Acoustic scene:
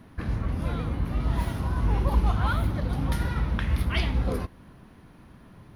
park